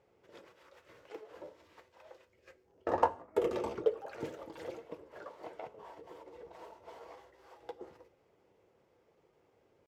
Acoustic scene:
kitchen